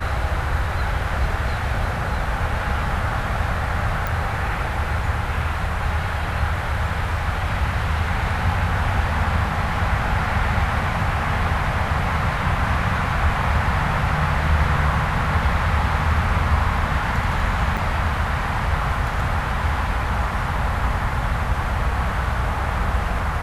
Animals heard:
Killdeer